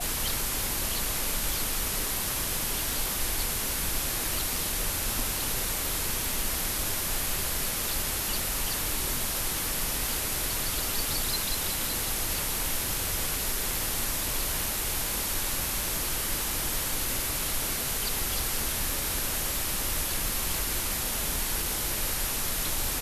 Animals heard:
Hawaii Amakihi, House Finch